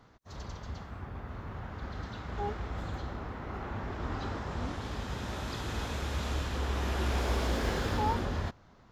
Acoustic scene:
street